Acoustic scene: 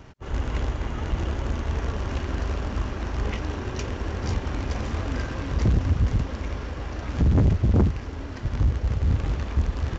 street